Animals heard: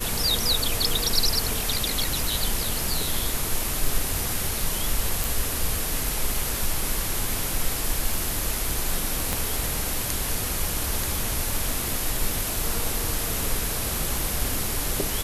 Eurasian Skylark